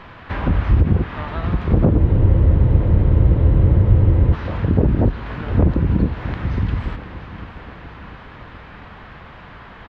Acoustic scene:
street